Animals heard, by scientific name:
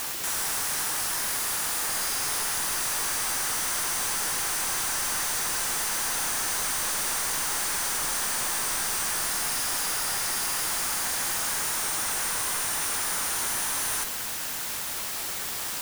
Cacama valvata